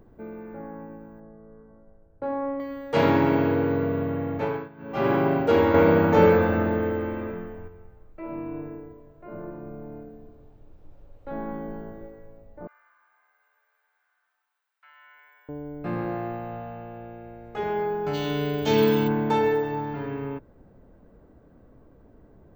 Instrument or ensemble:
solo piano